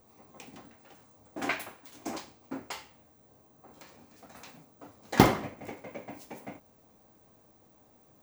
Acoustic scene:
kitchen